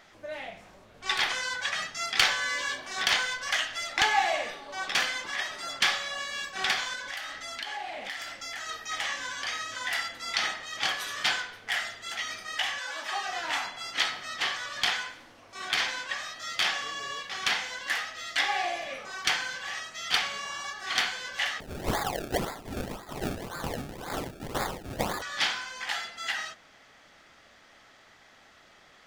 Bastoners UAB - Mercat St Andreu
Group of young bastoners from Barcelona university performing traditional stick-dance with the accompaniment of two grallas inside the market of Sant Andreu during the main festivities of the district. November 2013. Zoom H2.